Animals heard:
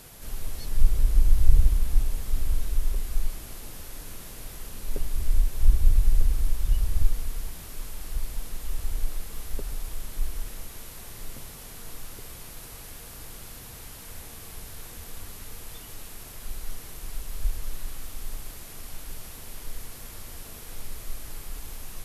Hawaii Amakihi, House Finch